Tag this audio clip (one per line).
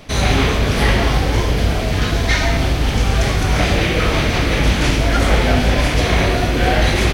Cruiseship
dishes
indoor
voices
field-recording
people
atmosphere
chatting
ambiance
footsteps
hall
cafeteria
ambience
laughing
soundscape
glasses